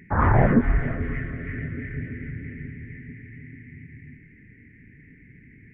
there is a long tune what i made it with absynth synthesiser and i cut it to detached sounds
space, ambient, reverb, noise, fx, sample, electronic, dark, horror, ambience, drone, deep, synth, digital, atmosphere, sound-effect, experimental